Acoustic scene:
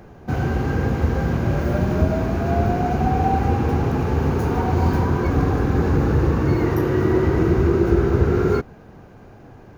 subway